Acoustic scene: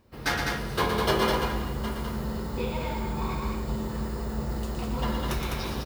elevator